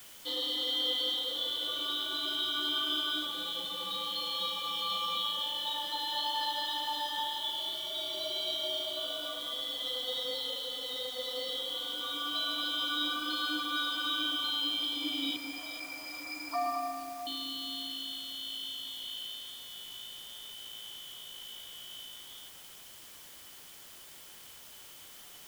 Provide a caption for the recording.
1. nomen unum
Beautiful evolving epic progression